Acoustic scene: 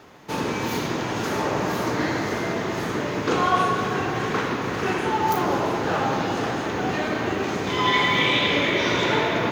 subway station